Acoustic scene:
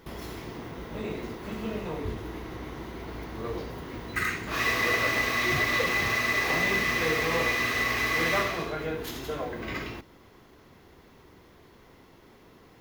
cafe